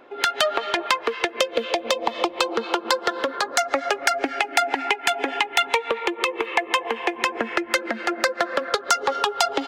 Synthetic Guitar Pluck (180 BPM)
A pluck made on Serum.
Plucked, Guitar, Celtic-Harp, Pluck, Hop, Music, Strings, Bass, Melody, String, BPM, Live, Loop, Ethnic, Hip, Faux, Drums, Electronic, Acoustic, Nylon, Koto, Snickerdoodle, Harp, Beat, Funk, Drum